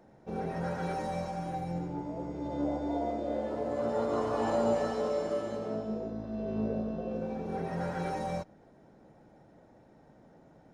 Blade Runner Type Ambient
THE DARK FUTURE
Dark Suspenseful Sci-Fi Sounds
Just send me a link of your work :)
loop, evolving, divine, space, pad, ambient, experimental, drone, soundscape, Future, runner, smooth, artificial, dream, blade, dreamy, multisample